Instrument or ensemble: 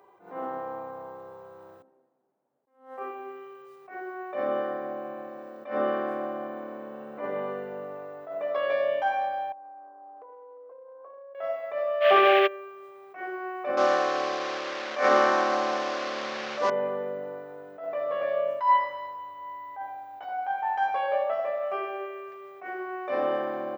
solo piano